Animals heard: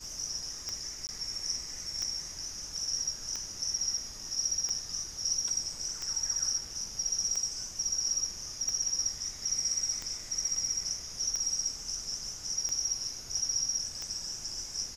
Black-faced Antthrush, Great Antshrike, Plumbeous Antbird, Thrush-like Wren, unidentified bird